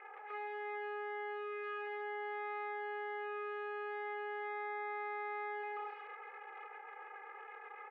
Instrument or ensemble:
trumpet in c